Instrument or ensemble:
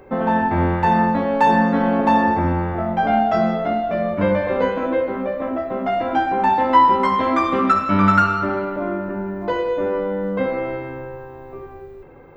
solo piano